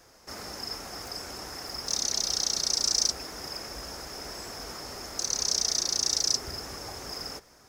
sound of the cicada in nature
Sound of the cicada singing, mixed with other sounds of nature.